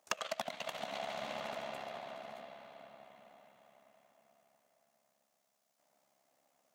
microphone + VST plugins
effect, fx, sfx, sound